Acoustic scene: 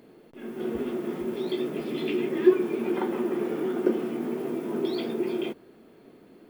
park